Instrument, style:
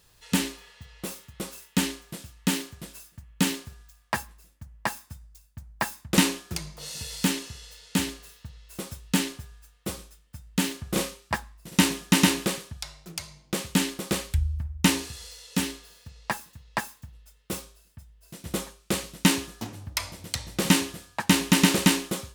drum kit, reggae